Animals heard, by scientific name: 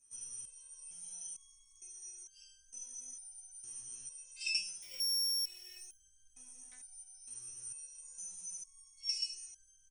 Dendropsophus minutus